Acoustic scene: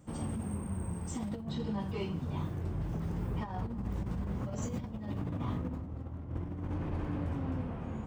bus